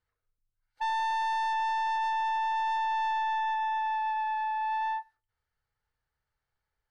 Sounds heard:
wind instrument and woodwind instrument, musical instrument, music